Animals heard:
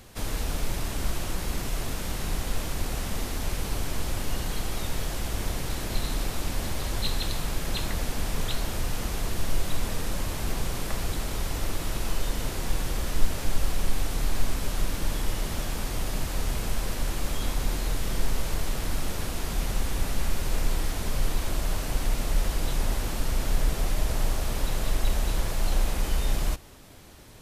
Hermit Thrush, Red Crossbill